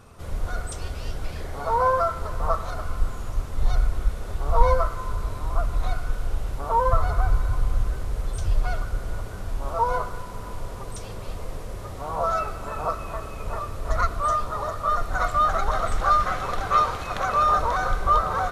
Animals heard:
American Crow, Canada Goose, Red-bellied Woodpecker, Tufted Titmouse